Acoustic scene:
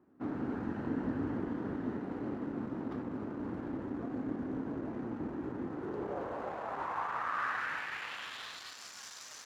street